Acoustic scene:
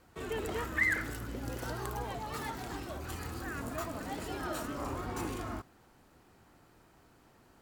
park